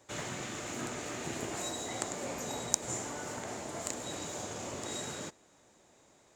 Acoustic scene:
subway station